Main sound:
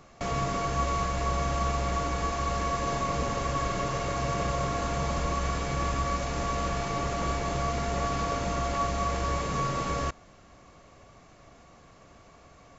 fan